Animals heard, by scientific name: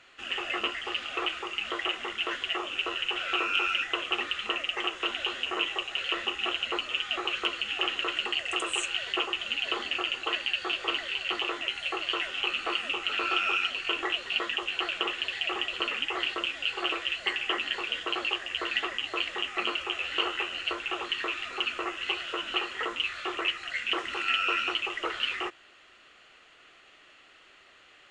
Boana faber, Dendropsophus nahdereri, Elachistocleis bicolor, Physalaemus cuvieri, Scinax perereca, Sphaenorhynchus surdus